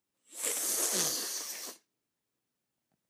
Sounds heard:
respiratory sounds